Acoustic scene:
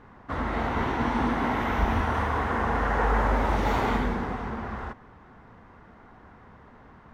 street